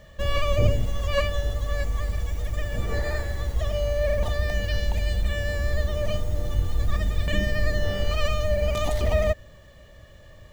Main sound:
mosquito